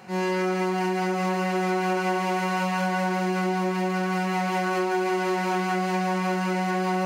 1514 S2stgorchFRK-F#2-TMc
Looped in Redmatica KeyMap-Pro. Samples have Note/Key data embedded in audio files. Just load into a sampler and hit the "automap" button, otherwise map to note names in the file names.
Bowed, Modeled-String-Orchestra, Multisample, Soft, Strings